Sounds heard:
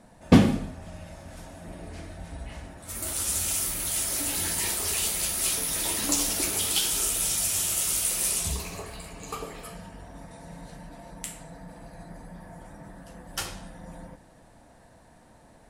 light switch, running water